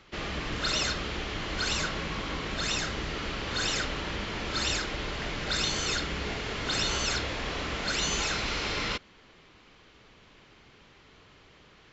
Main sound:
slide rail